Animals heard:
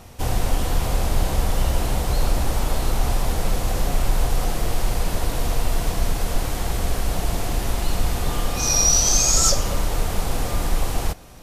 Barred Owl, Hermit Thrush